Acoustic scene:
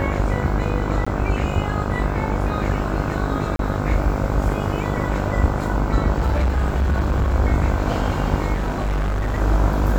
street